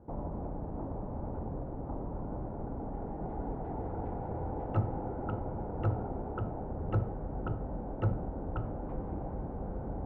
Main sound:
valve